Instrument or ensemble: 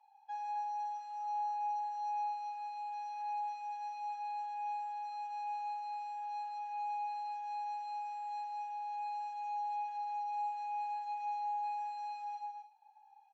baroque alto recorder